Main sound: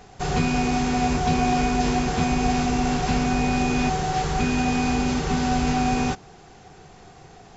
slide rail